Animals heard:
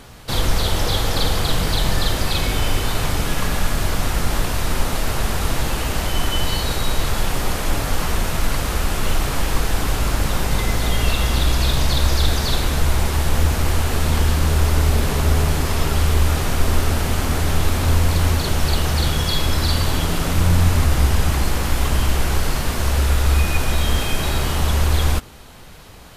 Hermit Thrush, Ovenbird